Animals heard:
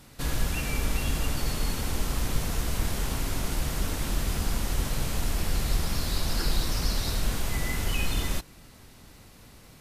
Common Yellowthroat, Hermit Thrush, Red-winged Blackbird